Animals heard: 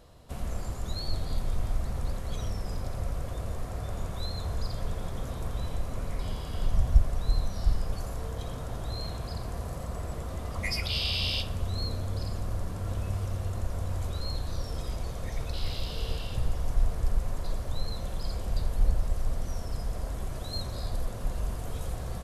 Eastern Phoebe, Red-winged Blackbird